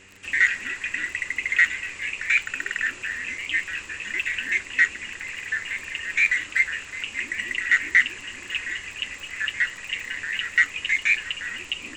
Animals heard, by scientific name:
Boana bischoffi, Leptodactylus latrans, Sphaenorhynchus surdus